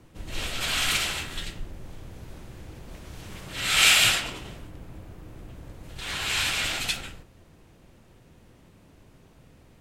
Recorded with a zoom H6. Opening and closing curtains in different ways.